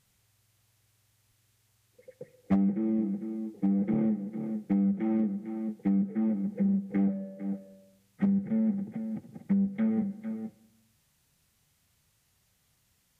Testing the DS-40 in various USB class settings to determine if the unit can work as a cheap USB interface. I have the guitar and gear volume settings as low as possible to keep it from clipping but it's seriously limiting the tone and dynamics.